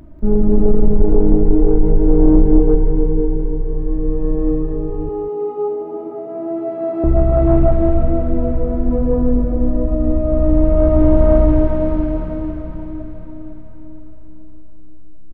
A tense combination of synthesised choral and orchestral sounds.